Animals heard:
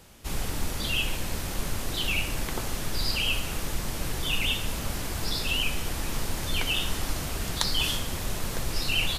Red-eyed Vireo